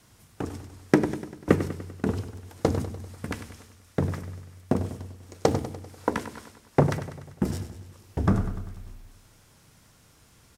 Footsteps Wood Indoor Soft
indoor, footsteps, foley, house, inside, stairs, wood, shoes